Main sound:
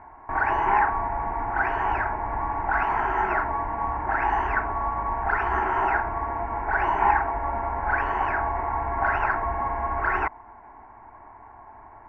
slide rail